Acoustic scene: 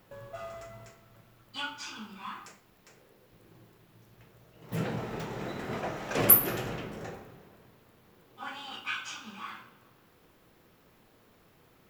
elevator